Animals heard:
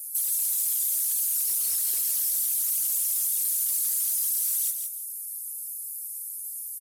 Hermit Thrush, Magnolia Warbler, Yellow-rumped Warbler